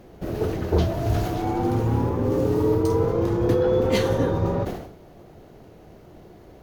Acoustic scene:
bus